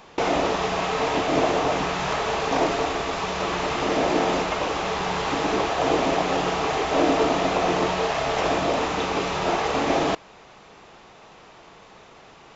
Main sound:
pump